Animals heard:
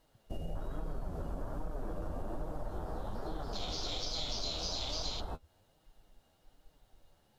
Hermit Thrush, Ovenbird